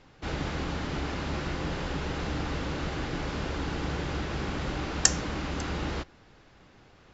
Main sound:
valve